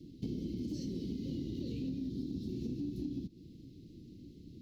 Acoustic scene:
subway